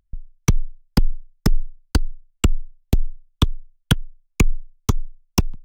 A synthesized indicator light. apply IR to suit interior of choice. Handy for post production where the indicator light is missing.